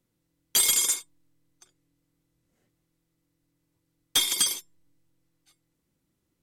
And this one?
spoon drop2
A teaspoon drops onto a plate. Several takes.
plate, foley, spoon, hit